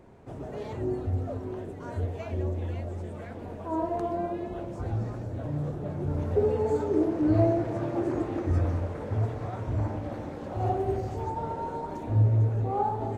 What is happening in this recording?
Copenhagen jazz atmosphere 2012-07-10
Passed by a randon concert in Copenhagen, during the yearly jazz festival, and decided to record a little atmosphere. Recorded with a Zoom H2.
people, Jazz, festival, concert, music, copenhagen, song, laugh, singer, atmosphere, cph, talk, audience, chat, field-recording